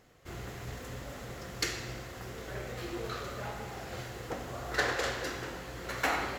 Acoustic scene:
restaurant